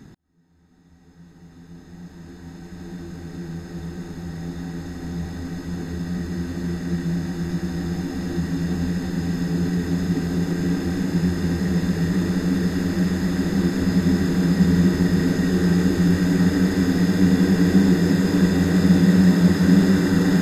Monk Om
Ambience for a cave or religious building in a dark setting video game I'd say.
Recorded with Zoom H2. Edited with Audacity.
humm, humming